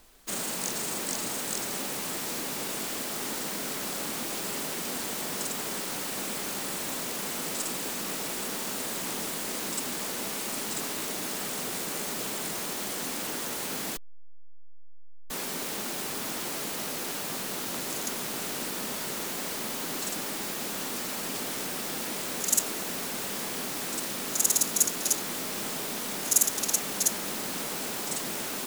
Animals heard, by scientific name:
Stauroderus scalaris